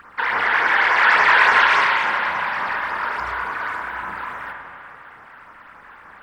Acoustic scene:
street